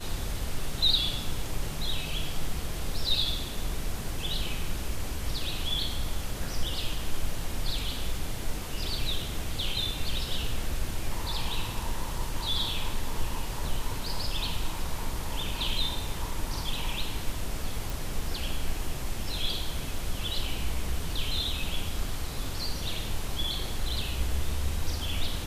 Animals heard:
Blue-headed Vireo, Red-eyed Vireo, Yellow-bellied Sapsucker